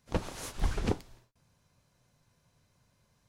Canvas Tent 3
Opening a canvas tent, (no zipper).